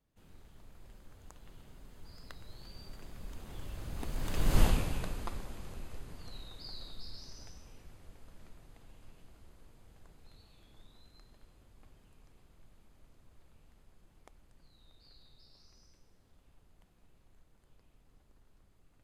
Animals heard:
Black-throated Blue Warbler, Eastern Wood pewee, Red-eyed Vireo